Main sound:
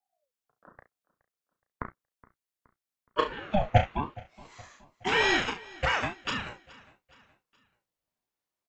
cough